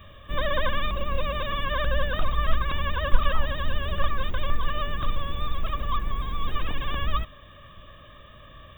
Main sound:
mosquito